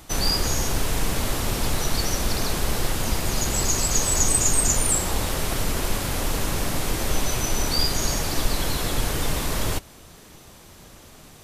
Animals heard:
Black-throated Green Warbler, Blackburnian Warbler, Magnolia Warbler, Nashville Warbler